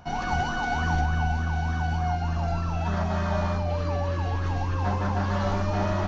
Firetruck engine and siren
Real engine sound from inside firetruck while responding to emergency call.